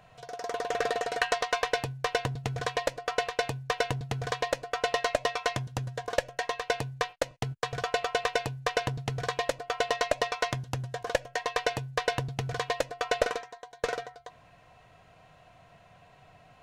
Arabic rythm
Arab, Rythm, Arabic